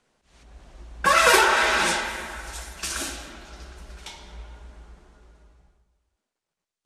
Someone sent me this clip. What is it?
Land Fart
Real farts with some natural reverb. Recorded with a fucked up iPhone 7 in a disgusting screwed up pub. As always I was dead drunk and farted away on the lovely toilets there.
disgusting, pub, fart, male, reverb, ambient, drunk, beer, flatulation, wow, fun, voice, human, stink